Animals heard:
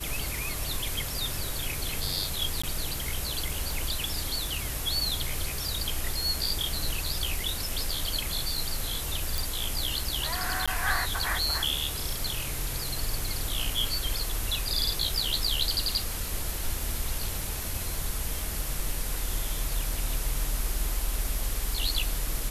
Erckel's Francolin, Eurasian Skylark